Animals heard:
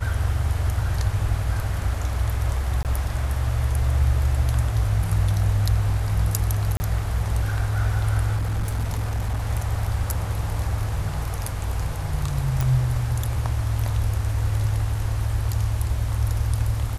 American Crow